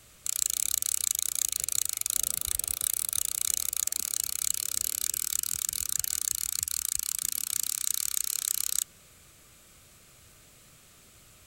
This is the sound of me reeling in a Orvis fly fishing reel